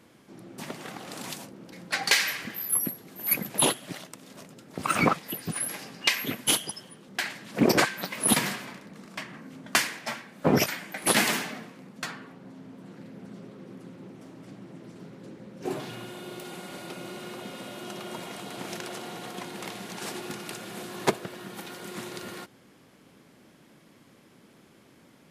A compactor crunching boxes